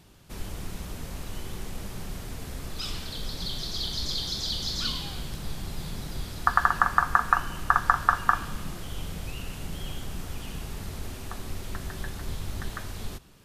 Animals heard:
Ovenbird, Scarlet Tanager, Yellow-bellied Sapsucker